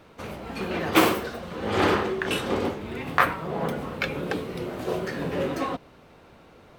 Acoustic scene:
restaurant